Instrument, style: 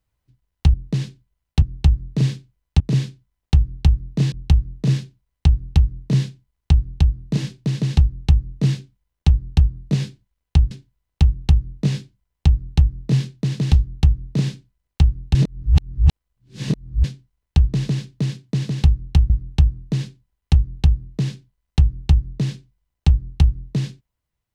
drum kit, rock